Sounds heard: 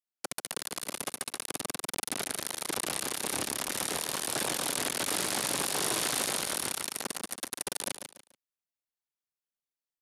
bicycle, vehicle